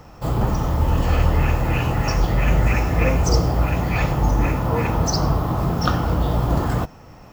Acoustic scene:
residential area